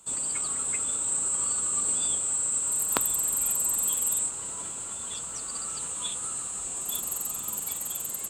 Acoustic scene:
park